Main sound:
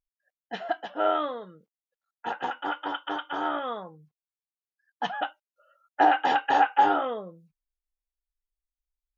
throat clearing